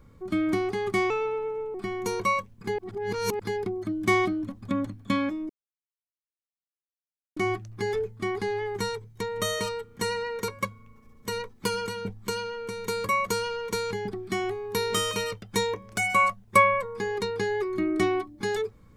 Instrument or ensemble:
acoustic guitar